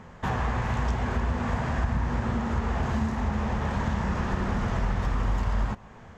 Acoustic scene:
street